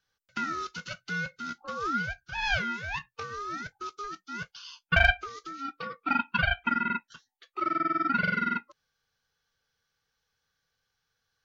Robot sound effects.